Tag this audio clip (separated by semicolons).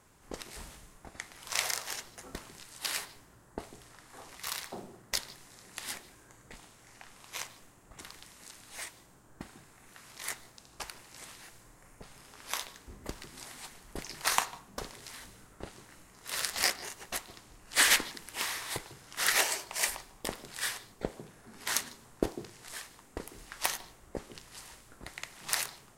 ambient; basement; cellar; dusty; floor; footsteps; soundscape; steps; walking